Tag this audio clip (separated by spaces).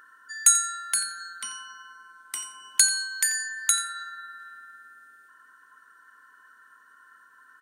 bell big-ben chimes church-bell london phone ringtone telephone